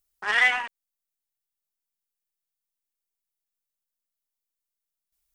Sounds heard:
meow, cat, domestic animals and pets, animal